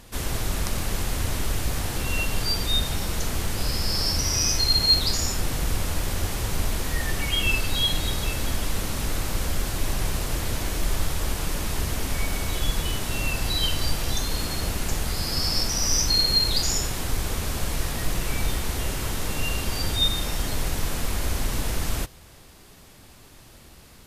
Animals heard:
Black-throated Green Warbler, Hermit Thrush